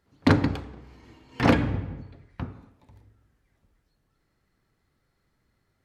Old sliding metal window lock in the Noirlac Abbey, Bruere Allichamps, France. Lots of natural reverb, delay and acoustics.
Echo, Thalamus-Lab, Noirlac-Abbey, Open-Window, Acoustics, Reverb